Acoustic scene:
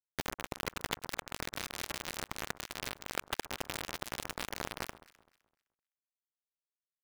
street